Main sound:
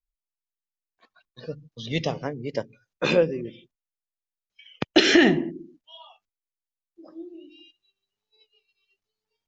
cough